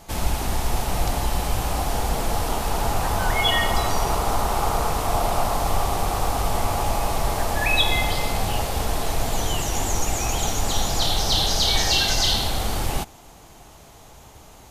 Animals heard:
Black-and-white Warbler, Ovenbird, Rose-breasted Grosbeak, Wood Thrush